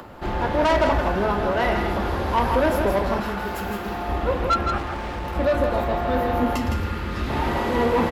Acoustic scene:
restaurant